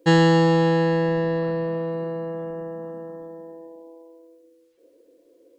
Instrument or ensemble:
harpsichord